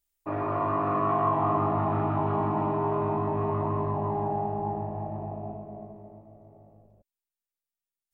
Deep Pass By
Made this with my accordion, use any way you want.
space-probe-pass-by, deep-understanding, just-found-out